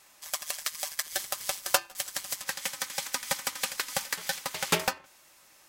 dub drums 015 overdrivedspacebrushes snare
up in space, echomania, crunchy